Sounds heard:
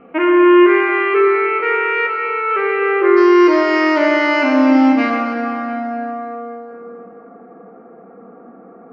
wind instrument and woodwind instrument, musical instrument, music